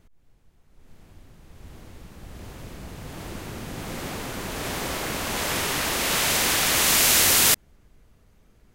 A raiser made with 3xOsc on FL Studio 11.